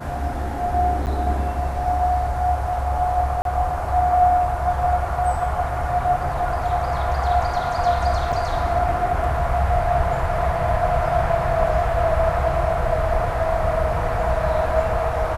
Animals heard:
Ovenbird, unidentified bird